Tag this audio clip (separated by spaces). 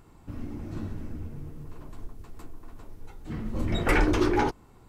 open elevator close opening machine lift inside